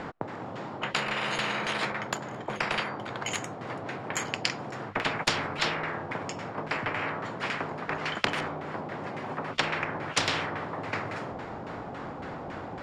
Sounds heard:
door open close, keychain